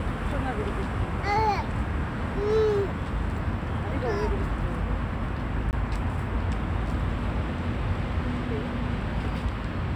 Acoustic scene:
residential area